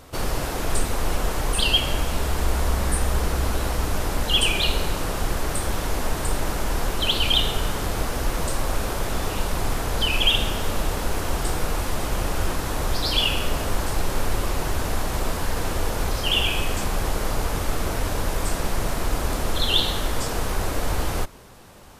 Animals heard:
Black-throated Green Warbler, Eastern Chipmunk, Red-eyed Vireo